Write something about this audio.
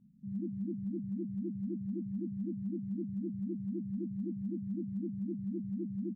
Sci Fi Machine 0
Repeat BMacZero's laser 100 time for create cool machine sound. Right track shift 0.009 sec forward.
ambience, macine, sci-fi, hum